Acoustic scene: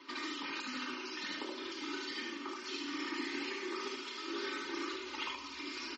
restroom